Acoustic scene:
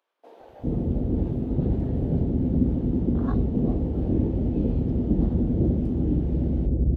subway